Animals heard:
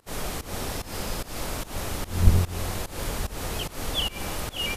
American Robin, Orange-crowned Warbler